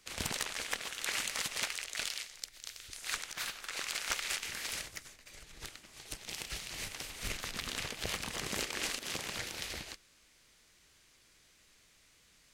rustle.paper 3
recordings of various rustling sounds with a stereo Audio Technica 853A
paper, rustle, scratch, tear, cruble, noise, rip